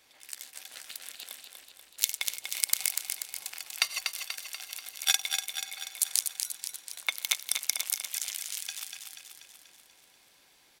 cutting croissant ST
crunchy sound of a knife cutting a croissant on a china plate
croissant, crunchy, h4n, zoom